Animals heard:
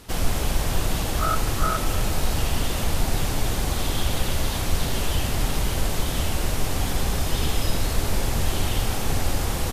Black-throated Green Warbler, Common Raven, Red-eyed Vireo